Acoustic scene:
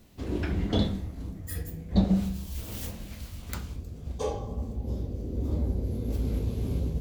elevator